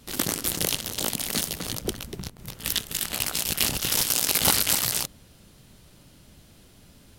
Crackling Plastic
Sound Design - Processed recording of plastic wrapping.
wrapper, plastic, crackle, wet, processed, sound, design